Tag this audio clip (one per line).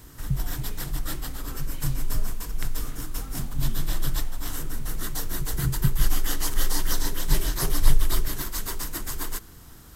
drawing
pen
writing